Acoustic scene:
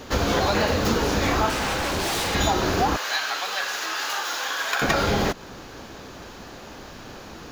restaurant